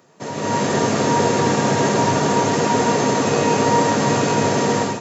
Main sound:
fan